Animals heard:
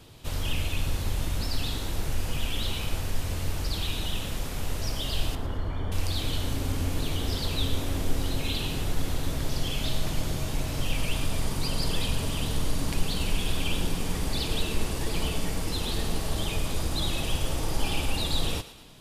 Red Squirrel, Red-eyed Vireo